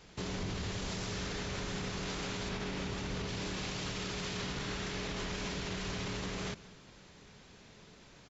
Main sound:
pump